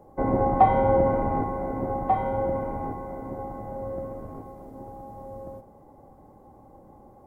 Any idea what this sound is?
57657 Church Bell
Another outtake from a different recording of me hitting some different objects together. This the base of a mini x-mas tree. Sounds like a church bell.
boom, bells, bell, gong, church